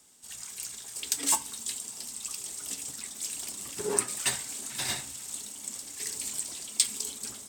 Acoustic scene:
kitchen